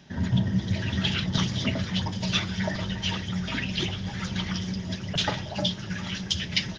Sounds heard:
running water